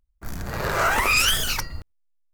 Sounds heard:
zipper (clothing), domestic sounds and home sounds